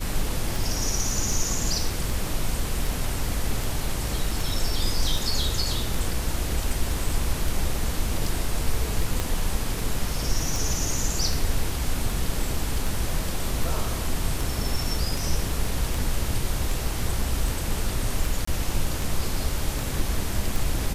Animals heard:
Black-throated Green Warbler, Canada Geese, Northern Parula, Ovenbird